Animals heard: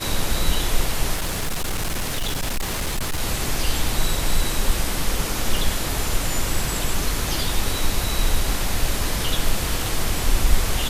Golden-crowned Kinglet, Mountain Chickadee, Western Tanager